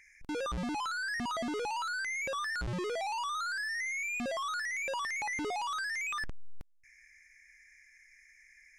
Audio demonstration of the shell sort algorithm from a Quick Basic 4.5 example program called SORTDEMO.BAS